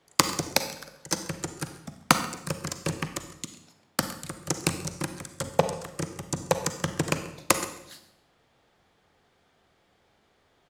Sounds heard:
computer keyboard, typing, domestic sounds and home sounds